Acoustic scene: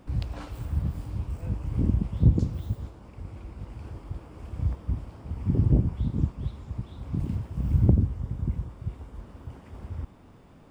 residential area